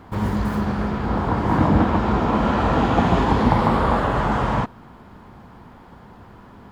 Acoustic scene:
residential area